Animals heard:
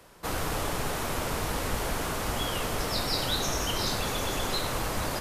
Fox Sparrow